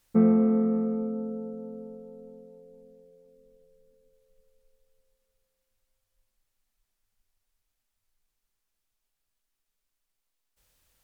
F Major. A (5th) string 8th fret, D (4th) string 7th fret, G (3rd) string 5th fret. If any of these samples have any errors or faults, please tell me.
acoustic, bar-chords, chords, guitar, nylon-guitar